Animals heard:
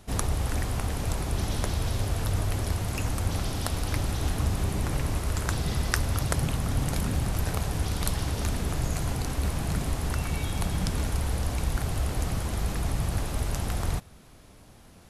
Wood Thrush